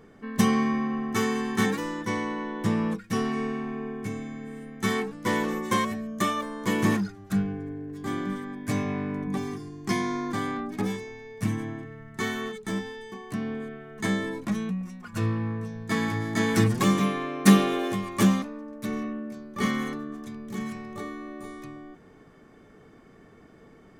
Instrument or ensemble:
acoustic guitar